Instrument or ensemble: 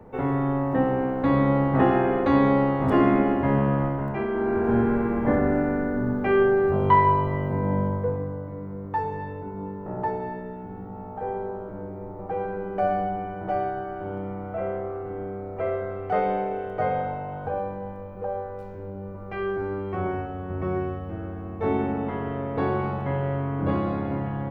solo piano